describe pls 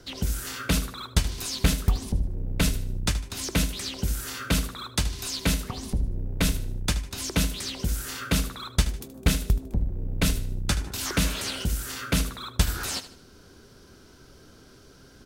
Glitchy noise beat
glitch, noise, loop, game, beat, 126bpm